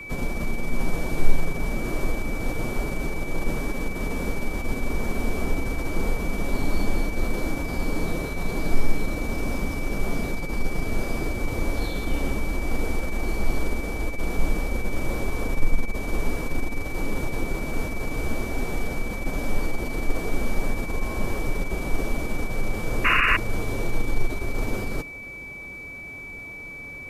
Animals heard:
Black-throated Green Warbler, Blue-headed Vireo, Winter Wren